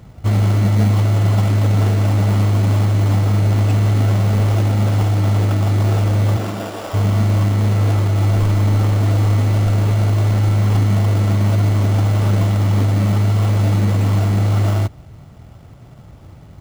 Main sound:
ship or boat